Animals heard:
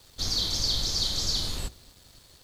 Ovenbird